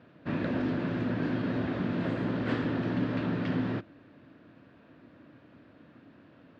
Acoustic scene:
subway station